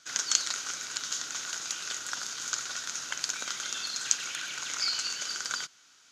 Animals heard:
Apapane